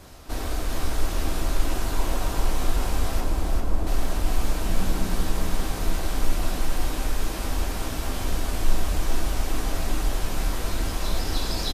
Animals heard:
Ovenbird